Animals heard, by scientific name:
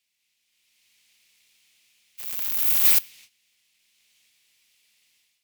Poecilimon artedentatus